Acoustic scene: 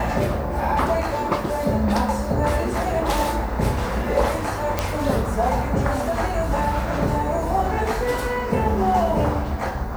cafe